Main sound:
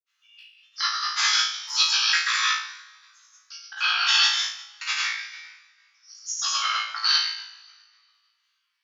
throat clearing